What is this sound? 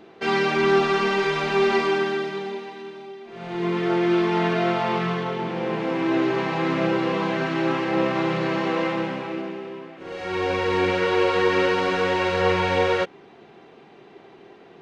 classical strings
i did this on keyboard hope you like it have a nice day :)
movie, film, love-film, org, orchestra, strings, cinematic, slow, orchestral